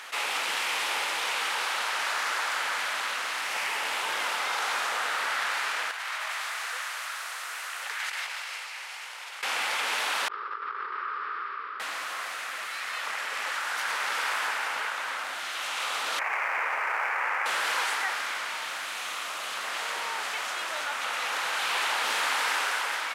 Recorded at a beach in Santa Marta, Colombia